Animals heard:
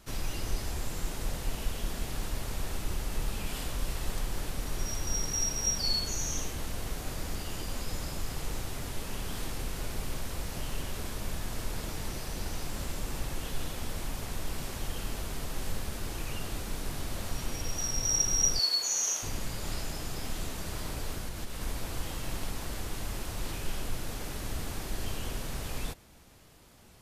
Black-throated Green Warbler, Northern Parula, Red-eyed Vireo